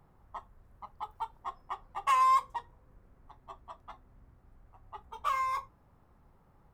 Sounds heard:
chicken and rooster, fowl, livestock and farm animals and working animals, animal